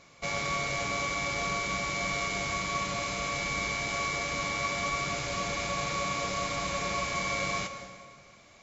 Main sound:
pump